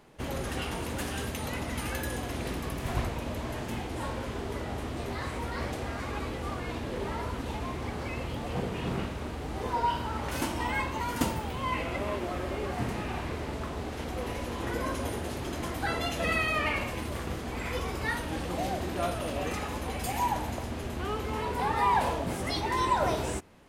Exterior ambience at Albuquerque BioPark Zoo. Childrens' voices. Footsteps. Recorded quad (L,R,LsRs) with a zoom H2n in surround mode.